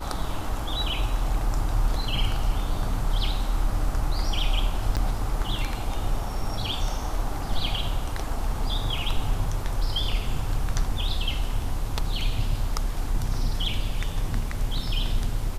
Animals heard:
Black-throated Green Warbler, Red-eyed Vireo